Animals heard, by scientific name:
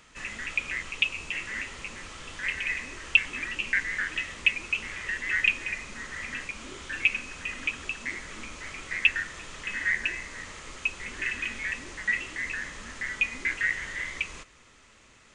Boana bischoffi, Leptodactylus latrans, Sphaenorhynchus surdus